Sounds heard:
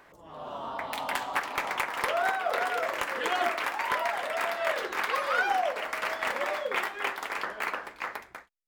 applause, crowd, human group actions